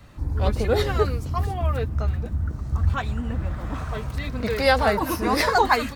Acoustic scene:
car